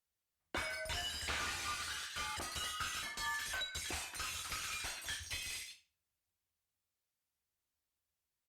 Lasia rikki, ikkunalasi / Glass break, window panes break on the floor, edit
Lasiruutuja rikki lattiaan, lasi. Editoitu.
Paikka/Place: Suomi / Finland / Nummela
Aika/Date: 11.12.1984
Finland, Rikkoutua, Yle, Break, Ikkuna, Suomi, Lasiruutu, Window-pane, Breaking, Soundfx, Yleisradio, Lasi, Tehosteet, Finnish-Broadcasting-Company, Crash, Glass, Rikki, Pane